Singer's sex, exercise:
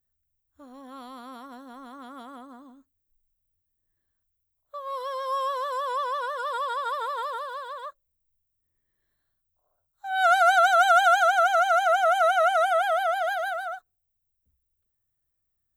female, long tones